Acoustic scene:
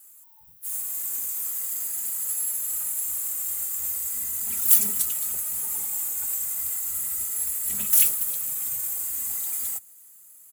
restroom